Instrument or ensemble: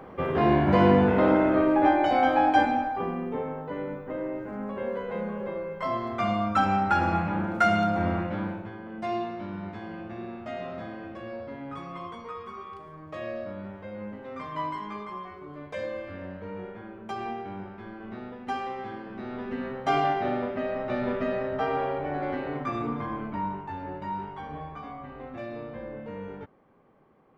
solo piano